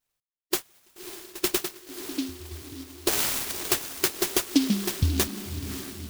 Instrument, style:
drum kit, neworleans